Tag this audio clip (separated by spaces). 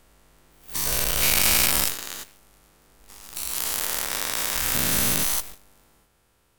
electronic electricity hiss cable future Sparks lo-fi machine glitch digital electric buzz fault